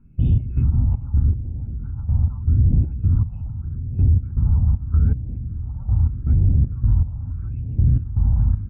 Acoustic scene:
car